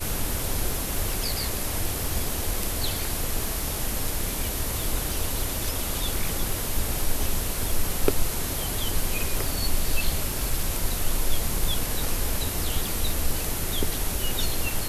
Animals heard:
Eurasian Skylark